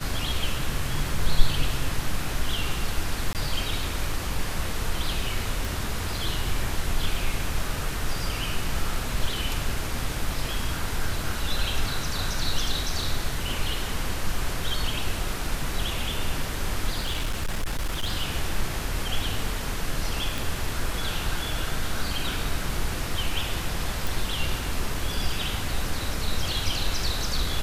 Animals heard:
American Crow, Ovenbird, Red-eyed Vireo